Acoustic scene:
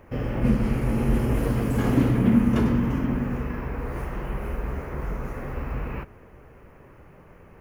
elevator